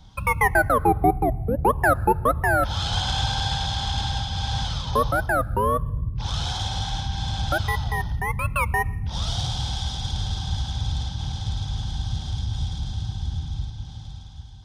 The spaceship's assistant robot rolls through the halls, chattering all the while.